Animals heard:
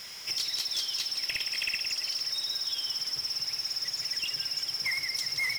Red-cheeked Cordonbleu